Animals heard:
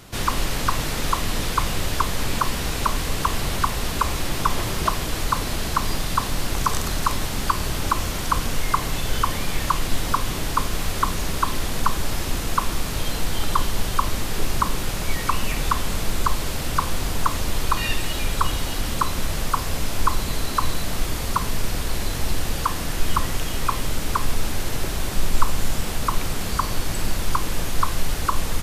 Eastern Chipmunk, Hermit Thrush, Winter Wren